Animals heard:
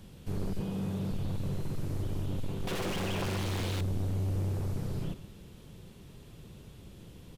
Red-eyed Vireo